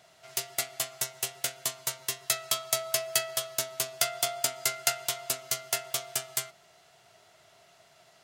melodic string pluck